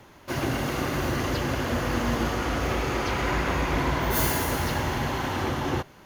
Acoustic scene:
street